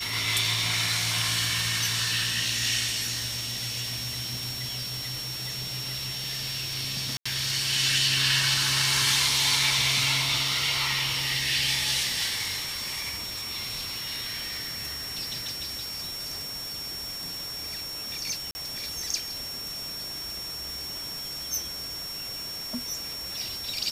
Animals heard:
White-browed Sparrow-Weaver